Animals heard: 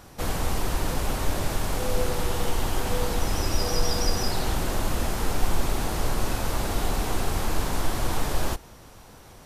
Yellow-rumped Warbler